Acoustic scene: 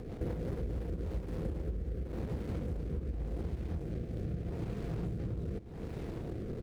subway